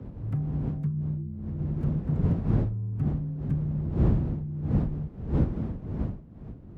Jazz Bass A 3
jazz, music, jazzy
funky, jazz, jazzy, music